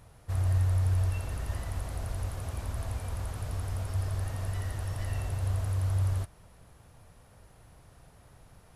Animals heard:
Blue Jay